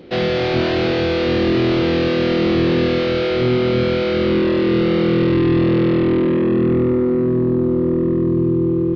01 Dist guitar power e long
Long e power chord - Distorted guitar sound from ESP EC-300 and Boss GT-8 effects processor.